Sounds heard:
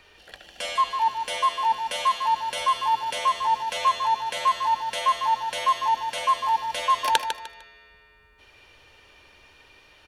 clock, mechanisms